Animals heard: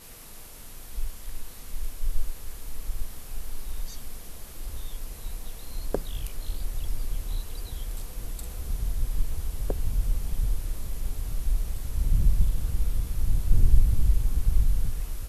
Eurasian Skylark, Hawaii Amakihi